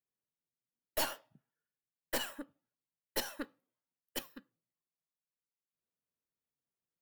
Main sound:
cough